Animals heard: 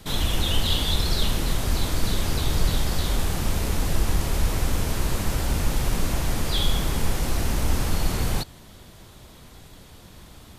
Blue-headed Vireo, Ovenbird, Purple Finch